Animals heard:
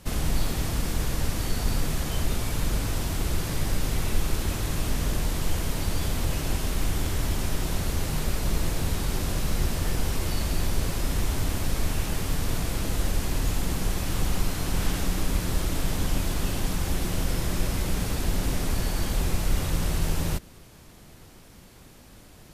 Black-throated Green Warbler